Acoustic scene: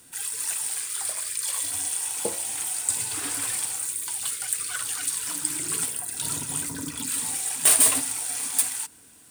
kitchen